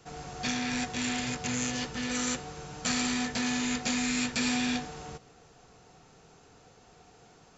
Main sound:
slide rail